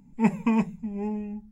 33-voz angustia2
sad, voice